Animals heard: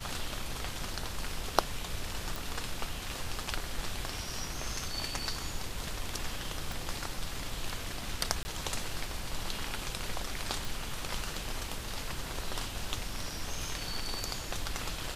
Black-throated Green Warbler